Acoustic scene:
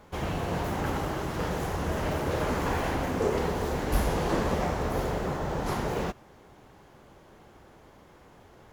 subway station